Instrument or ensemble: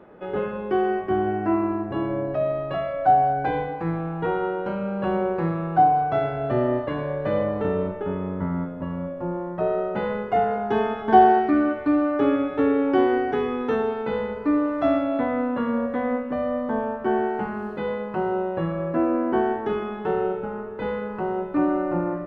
solo piano